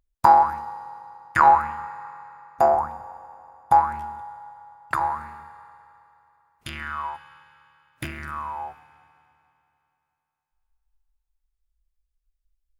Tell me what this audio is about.
BOINGS Jews Harp
"Boing" effects created with a jews harp, recorded with a Rode NT1A condenser mic
spring, jaw-harp, jews-harp, boing